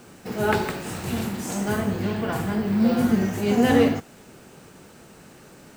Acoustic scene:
cafe